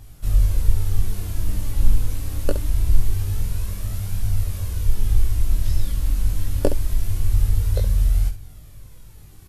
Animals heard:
Hawaii Amakihi